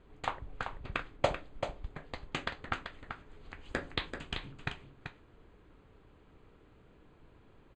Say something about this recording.
This sound is part of the sound creation that has to be done in the subject Sound Creation Lab in Pompeu Fabra university. It consists on a man havbing a self-massage with aftershave after shaving.